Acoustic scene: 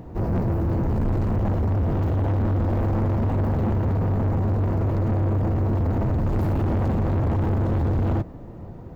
bus